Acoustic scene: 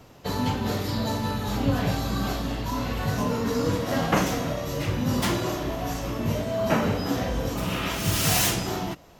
crowded indoor